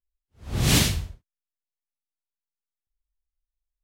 Woosh - Long Cinematic
air, luft